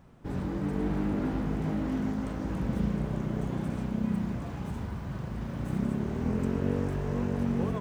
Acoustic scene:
street